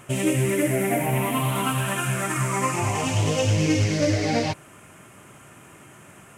Chopped choir vox with delay and flanged fx
bass, beat, distorted, distortion, flange, hard, phase, progression, strings, synth, techno, trance